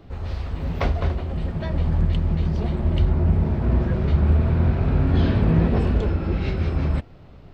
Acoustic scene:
bus